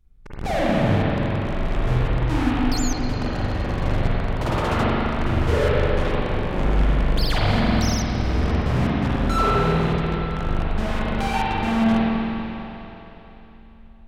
MS10-wild
MS10 and MS04 random tweaking.
analog, Korg, MS04, MS10, synthesizer